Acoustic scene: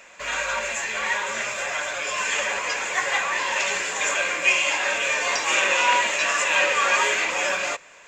crowded indoor